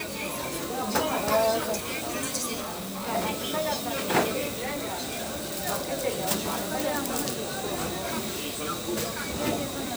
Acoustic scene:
crowded indoor